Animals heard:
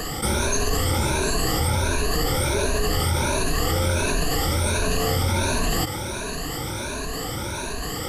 Chestnut-capped Brushfinch